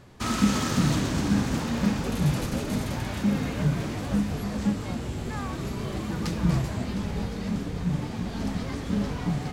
diversas atracciones feria
A number of child amusement rides at the nomadic fair during the main festivities of Sant Andreu district in Barcelona. Zoom H2.
amusement-park, crowd, fair, fun, machine, music, party, people, ride, sonsstandreu